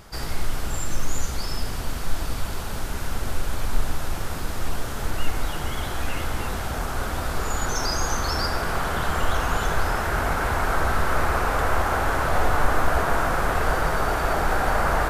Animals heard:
Brown Creeper, Dark-eyed Junco, Scarlet Tanager